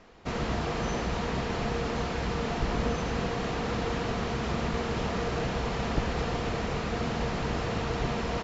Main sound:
fan